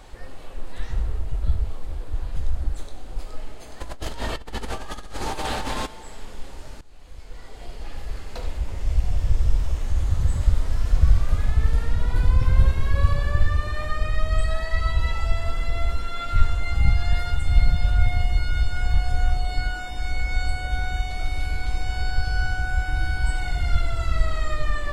Aula Vaga - Empty Class
Na frente do Colégio Estadual de Cachoeira, alguns alunos. De um lado da rua, pouco trânsito. Do outro lado da rua, uma construção. Áudio gravado debaixo de uma grande árvore. O sol estava muito forte.
Gravado por Cláudia Ferrari
Equipamento: Tascam DR40.
Data: 20/março/2015.
Horário: 9h50.
Some students in front of Colégio Estadual de Cachoeira. Little traffic. Across the street, men at work. Audio recorded under a large tree. The sun was very strong.
Recorded by Claudia Ferrari
Equipment: Tascam DR40.
Date: March/20/ 2015.
Time: 9:50 a.m.
birds, sirene, passaros, carros, voices